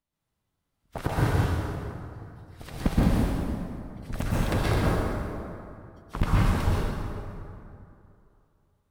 hat shake
Shaking a baseball cap/hat
hat, shake